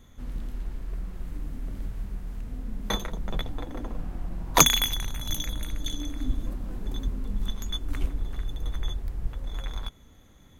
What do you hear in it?
bouteille roule01
The sound of a plastic bottle rolling on a garden table ... recorder with R09.
bottle, roll, glass